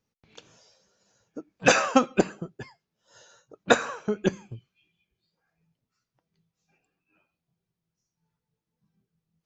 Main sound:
cough